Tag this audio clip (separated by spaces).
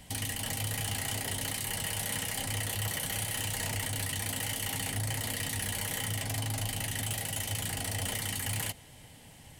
tac time clatter ticks tic-tac tick ticking tic Toaster tostapane ticchettio clock